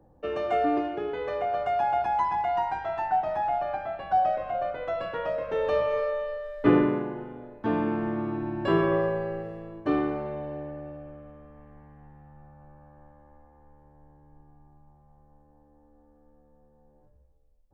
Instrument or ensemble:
solo piano